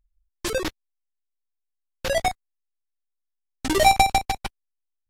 8-bit event sound effects
These are a collection of sound effects made with Famitracker that could be used to signify/emphasize certain events
8-bit, alert, chip, collect, event, game, get, item, open, retro